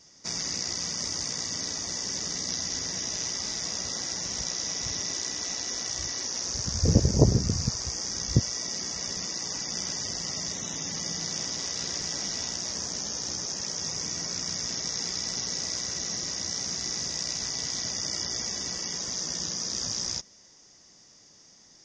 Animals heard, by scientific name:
Arunta perulata